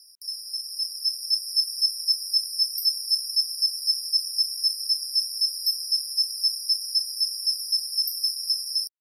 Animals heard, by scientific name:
Anaxipha tinnulenta